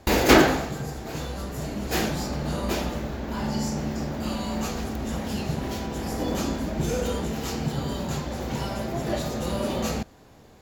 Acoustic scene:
cafe